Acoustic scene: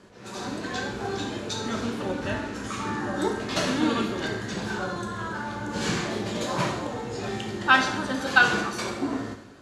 restaurant